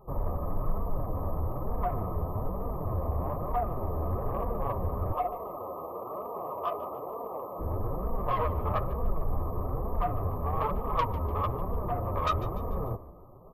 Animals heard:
Black-capped Chickadee, Canada Goose